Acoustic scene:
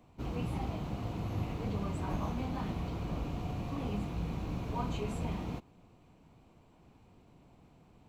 subway